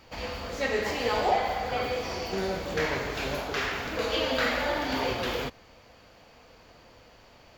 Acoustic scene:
crowded indoor